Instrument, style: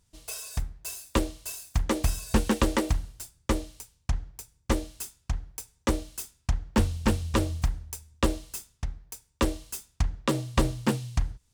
drum kit, rock